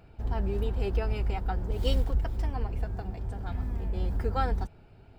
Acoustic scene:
car